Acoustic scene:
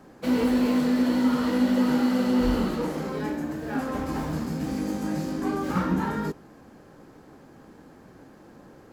cafe